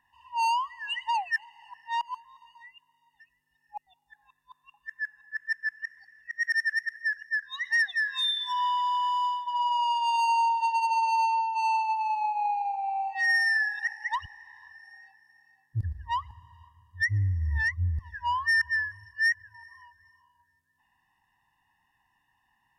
Sine waves with echo on Kaoss Pad made to sound like whales.
Kaoss, Sine, Whalesong